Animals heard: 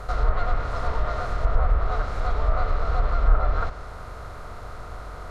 Canada Goose